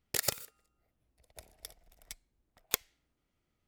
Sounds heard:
camera, mechanisms